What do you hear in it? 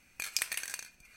Queneau Bombe Peinture21
prise de son fait au couple ORTF de bombe de painture, bille qui tourne
boal, spraycan, spray, aerosol, painting